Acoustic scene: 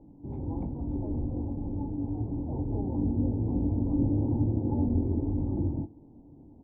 bus